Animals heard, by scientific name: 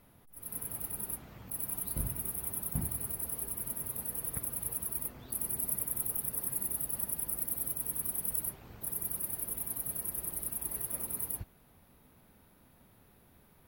Tettigonia viridissima